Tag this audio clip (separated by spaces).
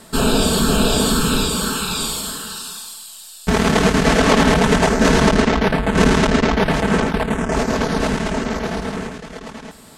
explosion video artillery games war bomb boom game explosive destruction army military